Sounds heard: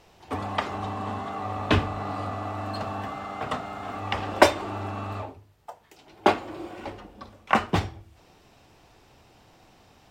coffee machine, cutlery dishes, wardrobe drawer open close